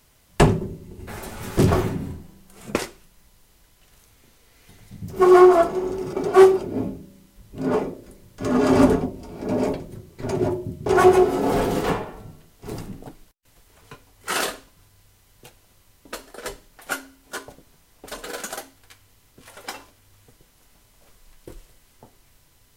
Some deep metal scraping and impacts.